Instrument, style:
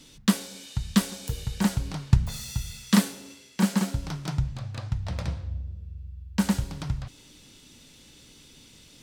drum kit, rock